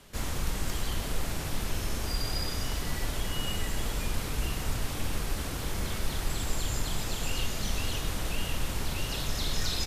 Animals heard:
Black-capped Chickadee, Black-throated Green Warbler, Great Crested Flycatcher, Hermit Thrush, Ovenbird